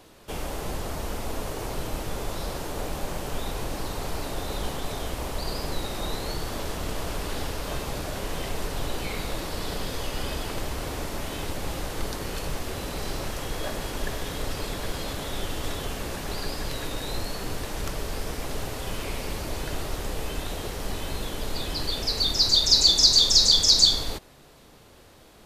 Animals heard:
Eastern Wood pewee, Ovenbird, Pine Warbler, Red-breasted Nuthatch, Red-eyed Vireo, Veery, White-throated Sparrow